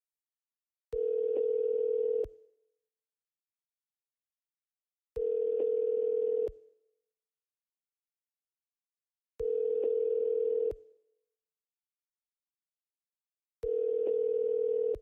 US Dialing Tone
The sound when you make a call in the US.
us, effect